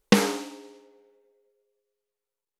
PearlVinniePaulSnakeskinSnare14x8Rimshot
Vinnie Paul custom 14x8 inch snare drum by Pearl.
acoustic, stereo, drums